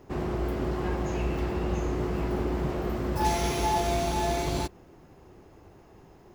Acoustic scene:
subway